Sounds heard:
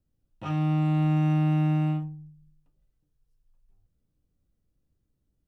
bowed string instrument, musical instrument, music